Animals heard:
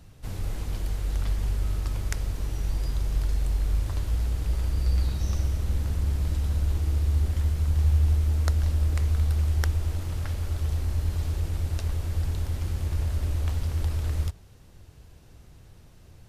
Black-throated Green Warbler